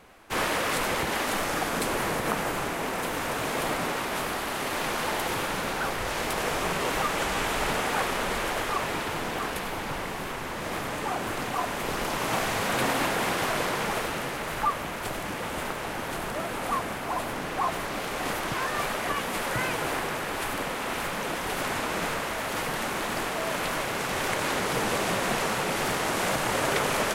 Content warning
I recorded this sound while walking to the firth of forth in Scotland near the town of Kirkcaldy. In the distance you can hear dogs barking.
seaside, waves, shore, beach, water, sea, coast, wave